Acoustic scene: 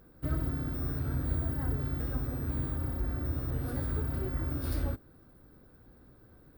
bus